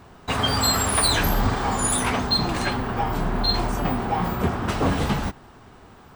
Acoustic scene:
bus